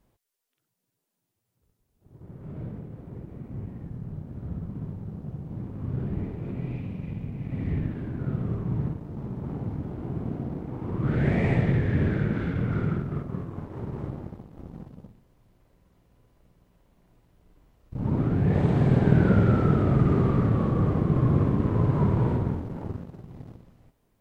a short windy day.
empty, spooky, wind, windy, wistle, woosh